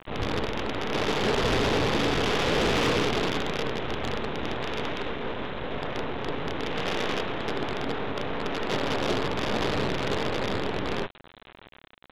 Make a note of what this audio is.
At the beach, waves hitting up against rocks. Some wind noise.